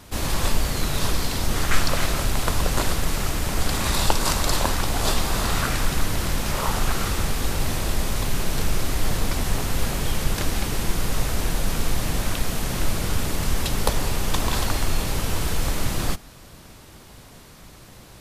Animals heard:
Black-throated Blue Warbler, Black-throated Green Warbler